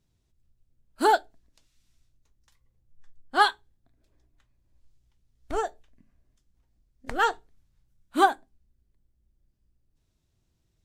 75-Murmur Surprise Man
Murmur Surprise Man